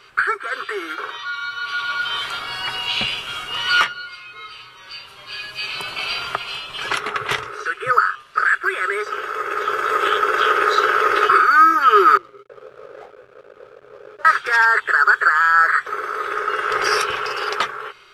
(lawn)mower toy 191210
19.12.2010: about. 20.30. speaking lawn machine toy. Carrefour supermarket in Poznan. Franowo Commercial Center.
field-recording, soundtoy, speaking-toy, supermarket, toy, voice